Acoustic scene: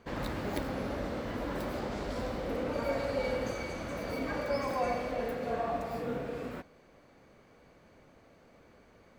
subway station